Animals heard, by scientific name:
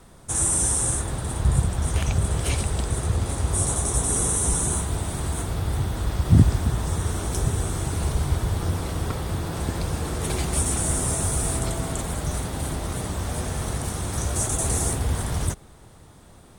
Pauropsalta mneme